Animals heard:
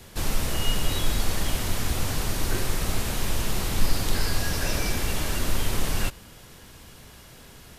Hermit Thrush, Northern Parula, Scarlet Tanager